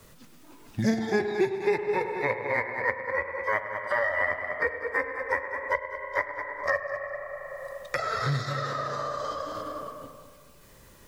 low laugh reverbed
low male laugh (with little reverb)
reverbed, low-laugh